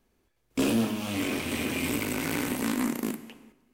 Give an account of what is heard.
Vocalised farting noise #2. Recorded and processed on Audacity 1.3.12